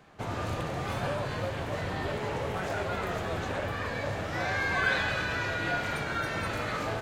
COMMERCIAL CENTER HERON CITY GENERAL AMBIENCE BARCELONA
Commercial Centre Heron City in Barcelona Catalunya
shopping, kids, people, playing, commercial, centre, ambience